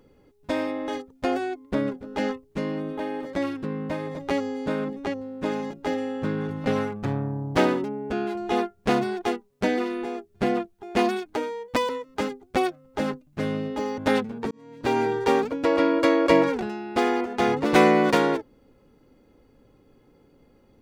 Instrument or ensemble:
acoustic guitar